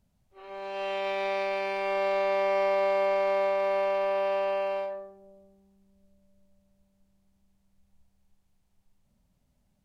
violin arco non vib G2
violin arco non vibrato